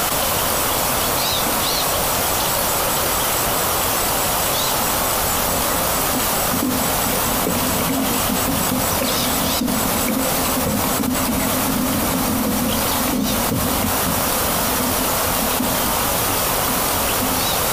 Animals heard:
Eastern Violet-backed Sunbird